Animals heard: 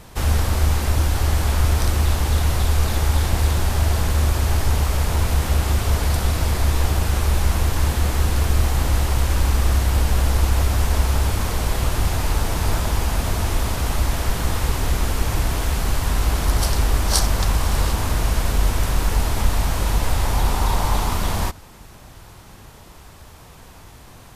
Ovenbird